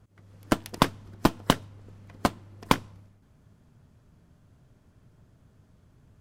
Pressing button to take change from a vending machine.
button, campus-upf, pressing-button, UPF-CS12, vending-machine